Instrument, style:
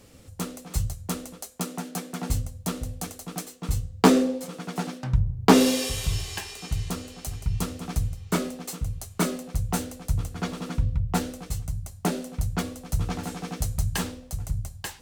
drum kit, dance